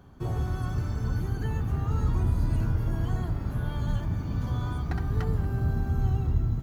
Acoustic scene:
car